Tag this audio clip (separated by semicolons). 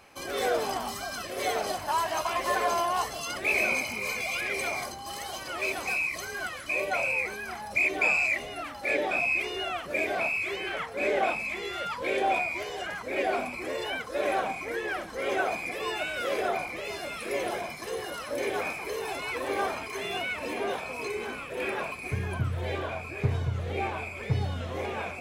phography; shinto; ritual; japanese; recording; field